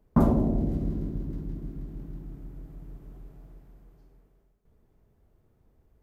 Lift Percussion 2
Metallic lift in Madrid. Rough samples
The specific character of the sound is described in the title itself.
rough-sample, lift, percussion, metallic, wooden, sound-design, knock